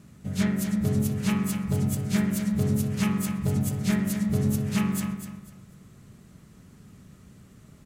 nu groove 2bfd
A nice laid back groove that sits nicely behind ambient sounds. Part of my 120bpm loop pack.